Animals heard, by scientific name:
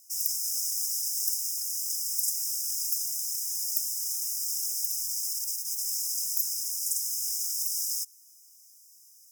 Pachytrachis gracilis